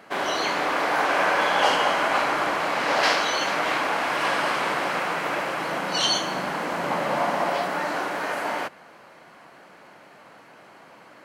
Butcher Bird In Suburbia
bird, field-recording, Australia